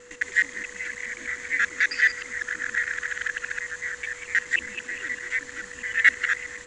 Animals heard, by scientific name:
Boana bischoffi, Dendropsophus minutus, Leptodactylus latrans, Sphaenorhynchus surdus